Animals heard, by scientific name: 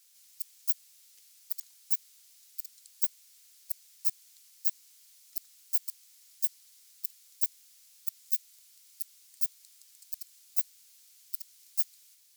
Phaneroptera falcata